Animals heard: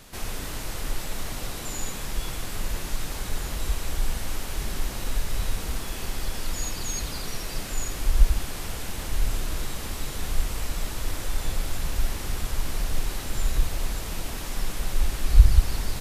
Brown Creeper, Golden-crowned Kinglet, Mountain Chickadee, Red-breasted Nuthatch, Yellow-rumped Warbler